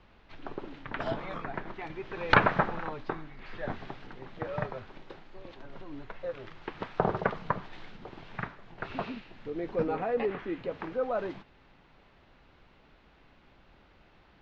building Sharamentsa Equador
Recording of a building site in a vilage of the Shuar indians in Equador 2011
native-speak, indianer, alone, Mike-Woloszyn, primary-rainforest, equador, insects, speak, stereo, atmo, Woloszyn-Mike, field-recording, animals, building, junglebuildin-side, rainforest, Shuar, night, Woloszy, Tunk, ecuador, jungle, indians, indigenus